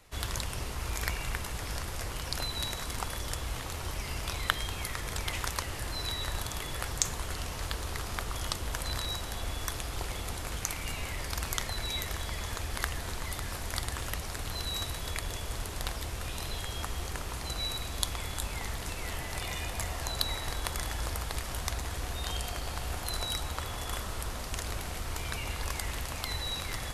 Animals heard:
Black-capped Chickadee, Northern Cardinal, Wood Thrush